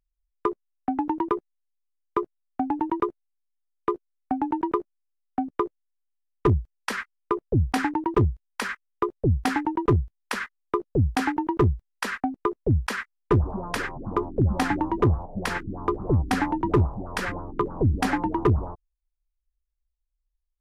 Bongo drum beat loop
claps, loop